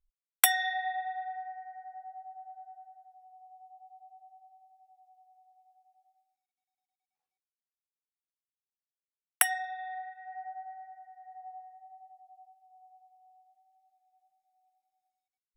AKG C214 condenser mic, mackie ONYX preamp, AD Cirrus Logic converter, minimal amount of RX3 NR
The first two sound are two wine glasses, with a bit different tone, struck at one another. The other two sounds are a hit of a glass of whiskey on a wine glass.
champagne-glass, glass, glasses, vine-glass